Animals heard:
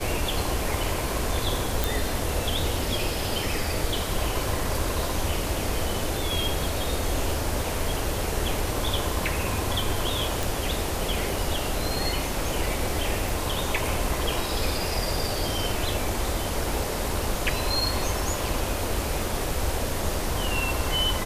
Black-headed Grosbeak, Hermit Thrush, Orange-crowned Warbler